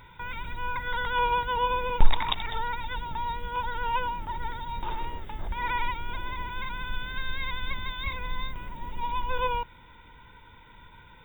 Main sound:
mosquito